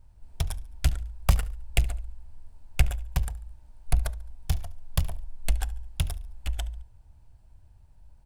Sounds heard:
computer keyboard, typing, domestic sounds and home sounds